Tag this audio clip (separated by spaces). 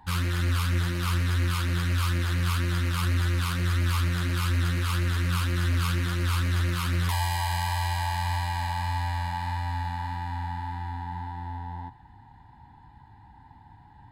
sci-fi electric drone annoying computer modulation experiment laser digital damage sweep sound-design